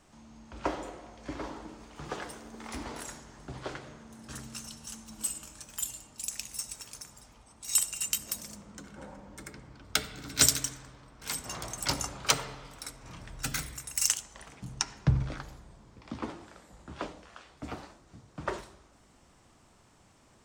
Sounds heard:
door open close, footsteps, keychain